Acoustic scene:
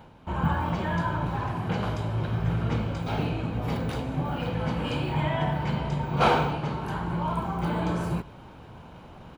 cafe